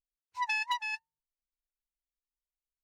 Bicycle air horn 001 (1)
Air Horn of a bicycle.
bicycle, ride